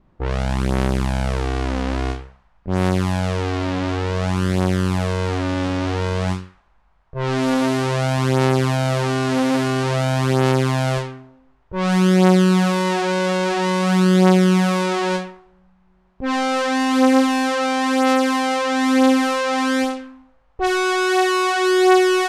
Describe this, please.
RMIF Opus Strings
A multisample of Strings sound from vintage Soviet synthesizer RMIF Opus incl. internal chorus.Two notes from each octave (C and F#) were sampled.
String-Machine, RMIF, Vintage, Opus, Synthesizer